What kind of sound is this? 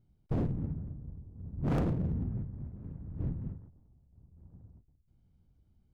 Quite realistic thunder sounds. I've recorded them by blowing into the microphone
Lightning, Loud, Storm, Thunder, Thunderstorm, Weather